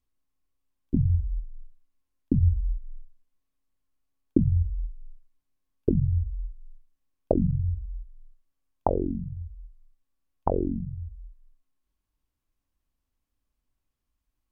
synthKickish Kick-2.1
This sort of kickish type sound is one of my experiments with my Model D. The ones near the end sound the kickiest and there's a nice filter sweeping as it goes along. They'll probably be best shortened a bit but, hey, it's up to you.
kick, electronic, drum